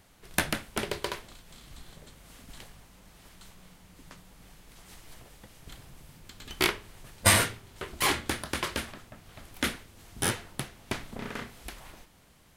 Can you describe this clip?
walking fast on squeaky floor
Walking fast on creaky floor
creak, creaky, feet, floor, foot, footsteps, hardwood, squeak, squeaking, squeaky, steps, walking, wood